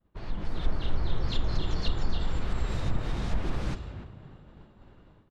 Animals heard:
Golden-crowned Kinglet, Ovenbird, Winter Wren